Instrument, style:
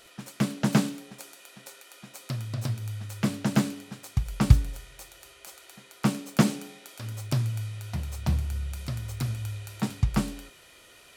drum kit, jazz